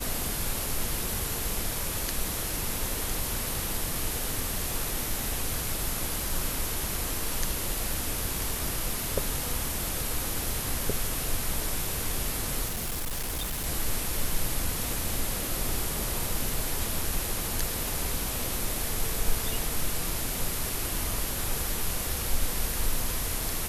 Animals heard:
House Finch